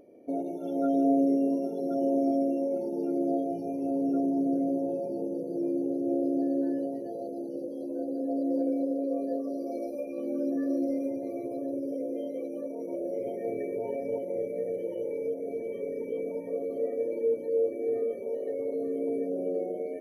ROM RAM REM -- A computer's First Dream
ai, ambient, artificial-intelligence, computer, electric-guitar, film, game, human-vox, morphing, texture, virtual-reality